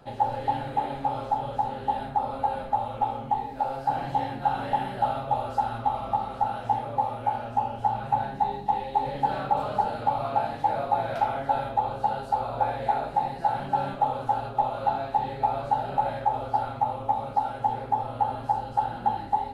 Young buddhist monks practising with metronome at buddhist monastery in Emei Shan (China)